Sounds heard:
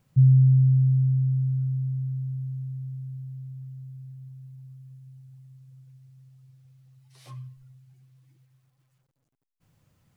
keyboard (musical), musical instrument, music